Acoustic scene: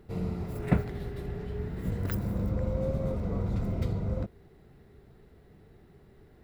bus